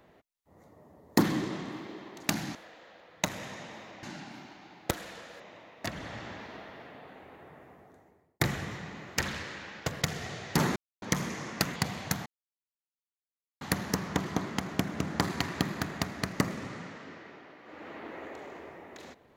steps in corridor
I recorded this in a racket ball room/court for the cool echoing effects. You can use this for any creative thing!!
dreamlike, echo, unearthly